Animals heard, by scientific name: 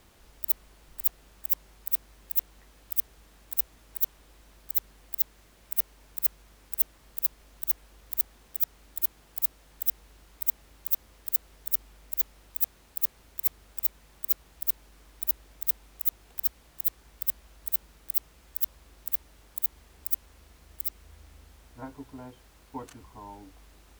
Antaxius spinibrachius